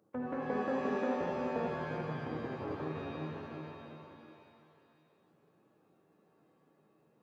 A creepy diminished digital short scale created with Pocket Band for Android